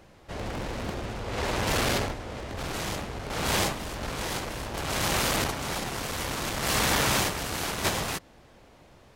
autocrap4feedback
Recorded from laptop running autocrap to PC, internal sound card noise and electromagnetic phone transducer stuck to DC converter. Added a feedback loop on laptop split with transducer on DC converter.
buffer, feedback, loop, noise, sound, synth